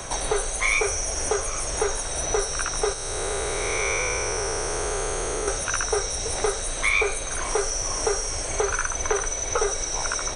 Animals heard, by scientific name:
Boana albomarginata, Boana faber, Phyllomedusa distincta